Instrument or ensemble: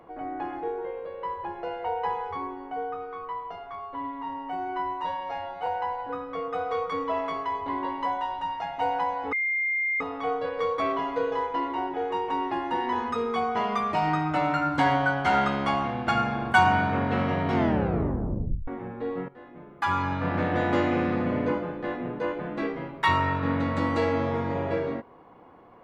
solo piano